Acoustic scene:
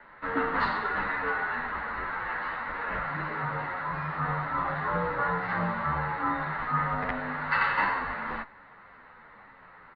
cafe